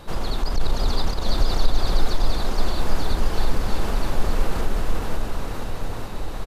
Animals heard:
American Robin, Ovenbird